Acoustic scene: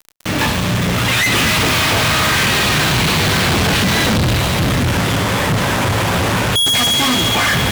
bus